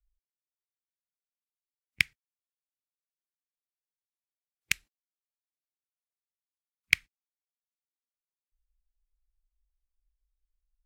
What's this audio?
A small electric appliance switch, on and off.